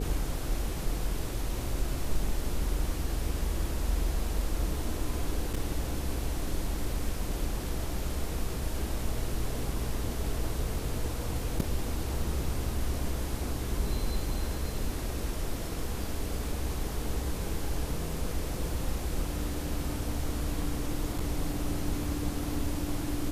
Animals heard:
White-throated Sparrow